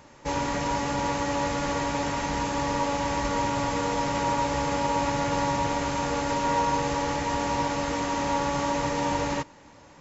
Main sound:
fan